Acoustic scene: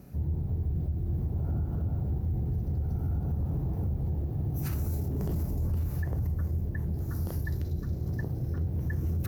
car